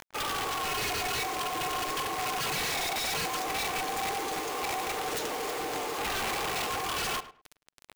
Scary Rain
A calm rain, with scary winds.
calm, rain, scary, shower, winds